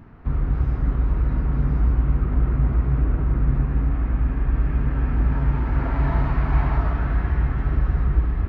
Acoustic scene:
car